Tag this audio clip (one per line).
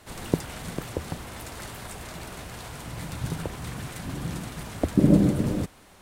thunder
rain
field-recording